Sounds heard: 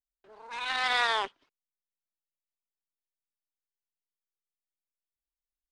meow, cat, domestic animals and pets, animal